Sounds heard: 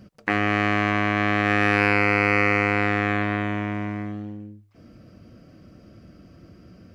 wind instrument and woodwind instrument, musical instrument, music